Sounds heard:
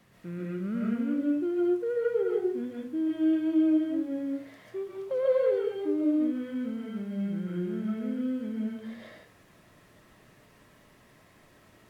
singing, human voice